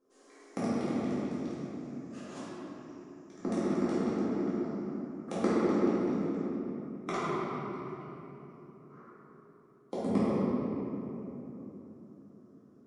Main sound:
footsteps